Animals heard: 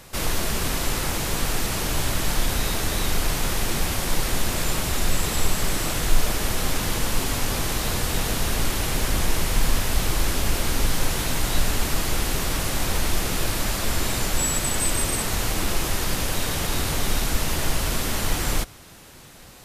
Golden-crowned Kinglet, Mountain Chickadee